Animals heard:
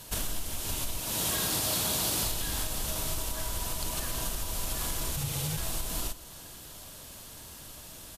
American Crow